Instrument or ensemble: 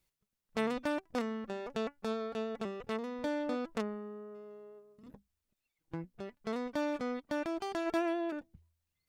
acoustic guitar